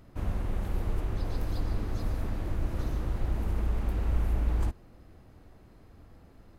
Group B F-FieldRec
Field Recording for the Digital Audio Recording and Production Systems class at the University of Saint Joseph - Macao, China.
The Students conducting the recording session were: Man, Ming Shuk Fan; Ip, Chibi Weng Si; Lai, Katy Chi Kei; U, Erik Chi Fong
field-recording, garden, macao, soundscape